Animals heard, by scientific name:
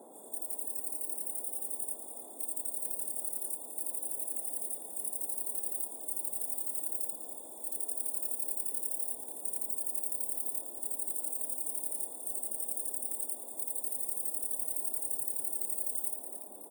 Oecanthus dulcisonans